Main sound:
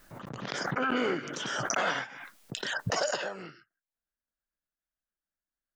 throat clearing